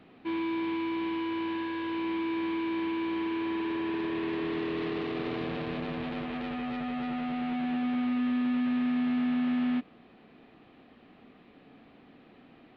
Guitar Feedback using a boss me-25 effects pedal which has been reversed